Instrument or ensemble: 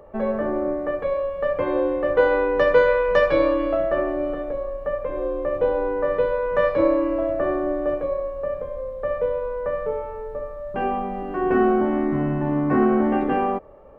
solo piano